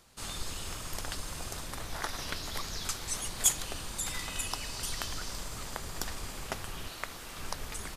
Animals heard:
Chestnut-sided Warbler, Red Squirrel, Unknown Mammal, Wood Thrush